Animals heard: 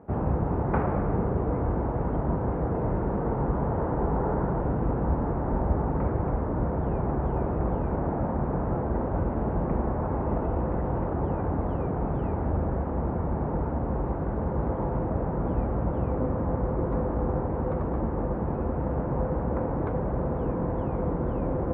Northern Cardinal